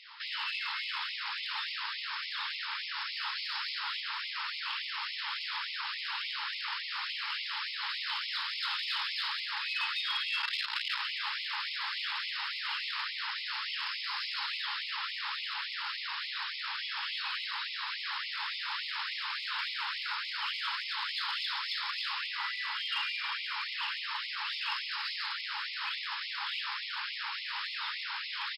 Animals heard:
Hermit Thrush, Mourning Warbler, Ovenbird, Red-eyed Vireo, Yellow-bellied Sapsucker